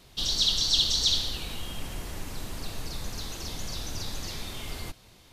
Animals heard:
Ovenbird, Wood Thrush